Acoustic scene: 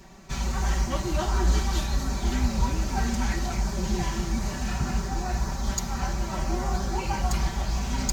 park